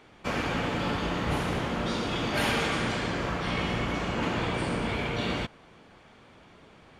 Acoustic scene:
subway station